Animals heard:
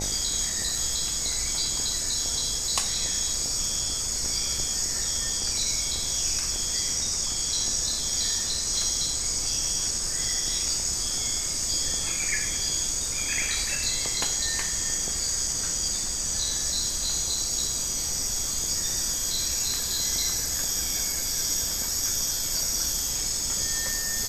Black-billed Thrush, Cinereous Tinamou, Hauxwell's Thrush, Rufous-fronted Antthrush, unidentified bird